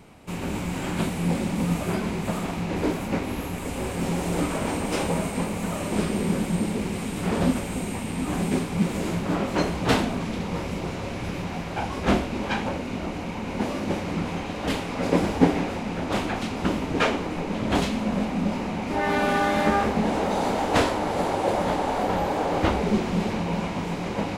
On the way from Jakarta (Indonesia) by train. Recorded inside by ZOOM F4 and Sennheiser MKH 8060.